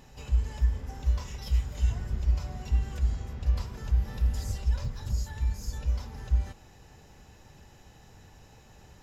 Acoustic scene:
car